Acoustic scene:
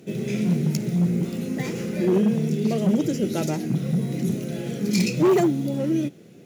restaurant